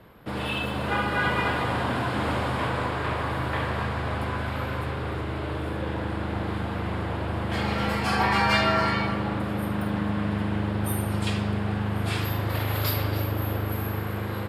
carnevali sound walk
Soundwalk. part of the field recording workshop "Movimenti di immagini acustiche". Milan - October 29-30 2010 - O'.
Participants have been encouraged to pay attention to the huge acoustic changes in the environment of the Milan neighborhood Isola. Due to the project "Città della moda" the old Garibaldi-Repubblica area in Milan has turned into a huge bulding site.
isola, massobrio, milan, orsi, soundwalk